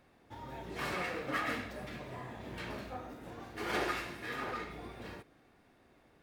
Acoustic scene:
cafe